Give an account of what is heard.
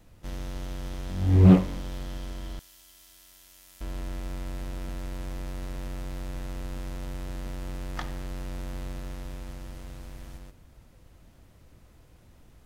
An emulation of a light saber from the movie Star Wars. Made by timestretching and reversing several cello samples. The background hum is a low pitched square wave generated by the 3xOsc in FL Studio. At the beginning, the lightsaber is switched on. That sound was made by lightly clicking two drumsticks together. I will upload that sample soon.